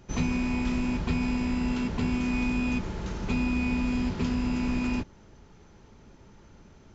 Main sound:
slide rail